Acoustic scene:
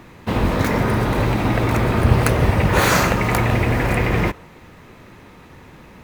residential area